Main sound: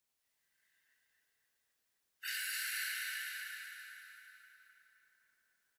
sigh